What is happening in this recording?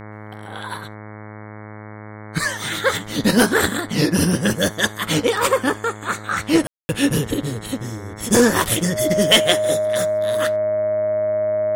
This series of evil laughs ranges from mad scientist to evil thug.